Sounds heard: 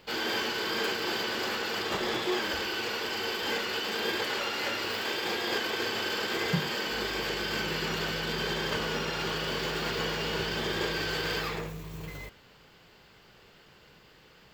coffee machine, microwave